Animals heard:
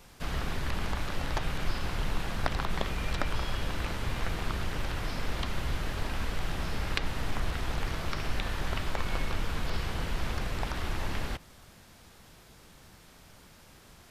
Hermit Thrush